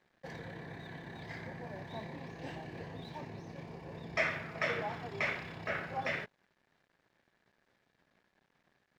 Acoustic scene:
residential area